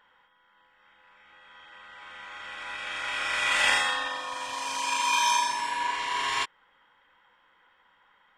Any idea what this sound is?
Metallic Fragment
A resonant metallic shard generated and edited in Kontakt and Peak.